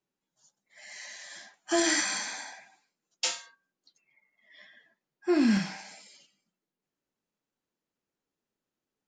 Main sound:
sigh